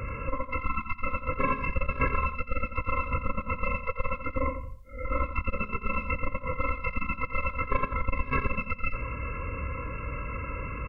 Experimental created by drawing patterns in windows Paint & imported into Bitmaps&Wavs; by. This sort of reminds me of the noises from Ringu when Sadako comes out of the TV set.